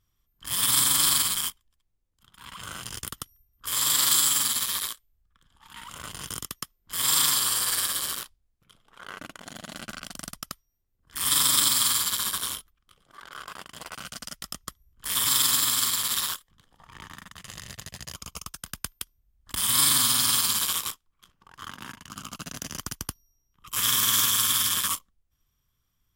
Tin Toys: ladybug stressed
This is the recording of little ladybug wind-up tin toy.
A little tin toy being forcely discharged.
Loud metallic sounds.
metal, metallic, spring, tin, toy